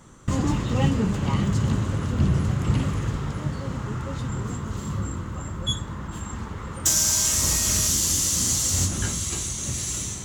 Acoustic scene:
bus